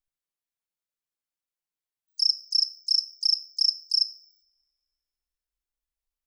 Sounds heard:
cricket, insect, wild animals, animal